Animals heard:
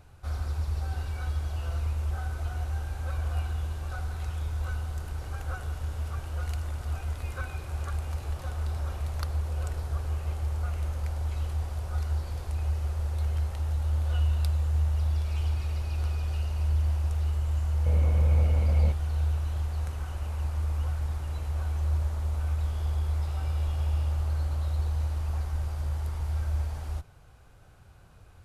Canada Goose, Red-winged Blackbird, Swamp Sparrow, Tufted Titmouse